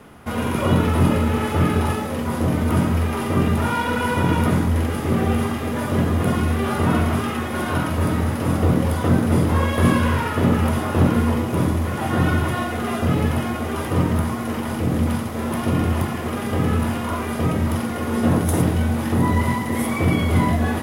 I recorded an wedding processing band party sound in my mobile in kolkata.